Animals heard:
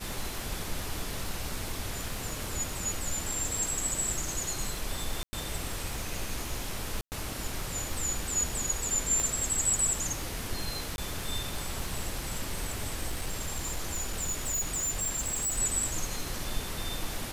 Golden-crowned Kinglet, Mountain Chickadee